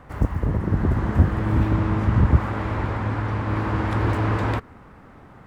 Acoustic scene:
street